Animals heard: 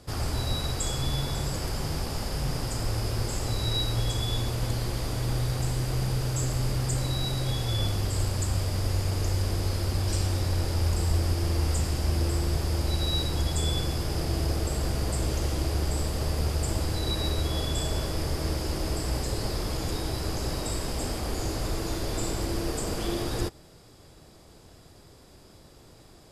Black-capped Chickadee, unidentified bird